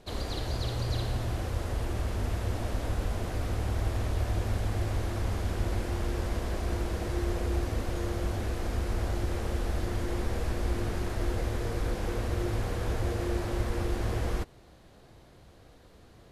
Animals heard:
Ovenbird